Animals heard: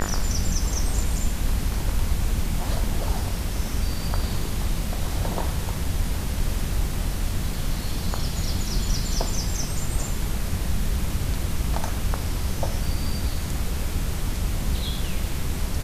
Black-throated Green Warbler, Blackburnian Warbler, Blue-headed Vireo, Ovenbird